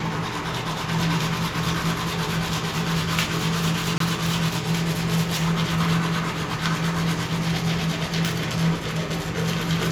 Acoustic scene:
restroom